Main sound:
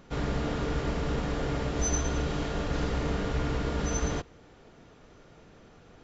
fan